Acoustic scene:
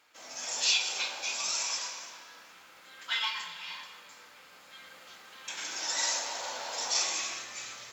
elevator